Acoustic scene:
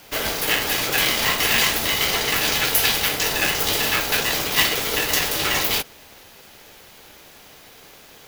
restroom